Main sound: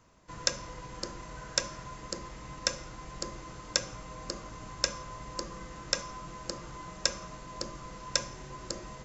valve